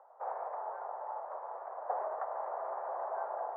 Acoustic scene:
bus